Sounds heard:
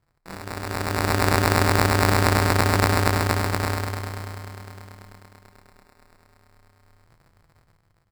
bowed string instrument, musical instrument, music